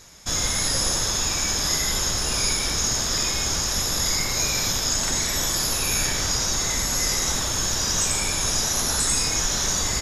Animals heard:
Hauxwell's Thrush, unidentified bird